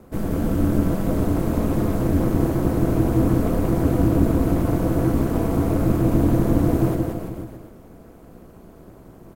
air vent 1
recording of my air vent